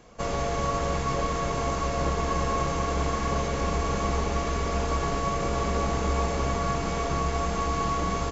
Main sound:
fan